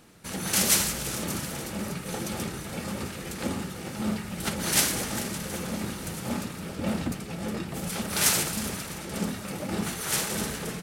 threshing machine
Stereo recording in a farm on iPhone SE with Zoom iQ5 and HandyRec. App.
Hong-Kong, threshing-machine, Rice, field-recording